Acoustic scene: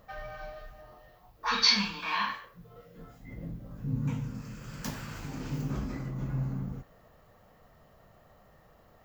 elevator